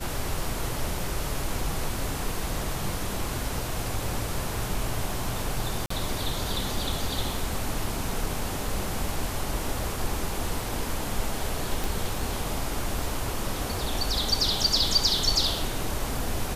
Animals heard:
Ovenbird